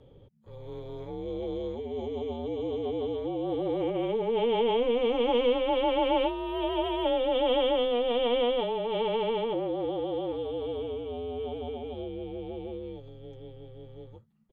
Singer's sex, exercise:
male, scales